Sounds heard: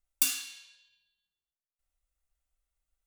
hi-hat, cymbal, percussion, musical instrument, music